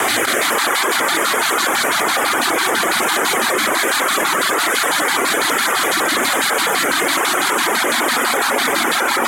An ideal gear to carry on a walk is the Sharp MD-DR 470H minidisk player and the Soundman OKM II binaural microphones, because both don´t take much space and make good recordings.
This recording was done on the 03.06.2006 in the Harz
Mountains, the first major hills in the north of Germany. The stream is
called the Innerste and it was pretty full of water. A nice clear sound.